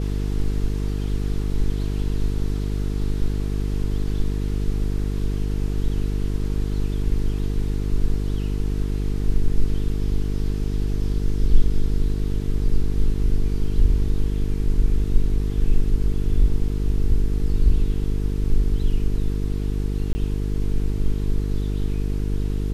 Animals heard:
Ovenbird, Red-eyed Vireo